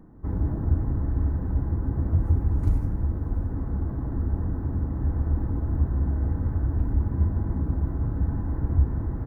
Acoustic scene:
car